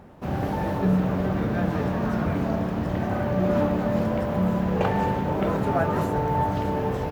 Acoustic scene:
crowded indoor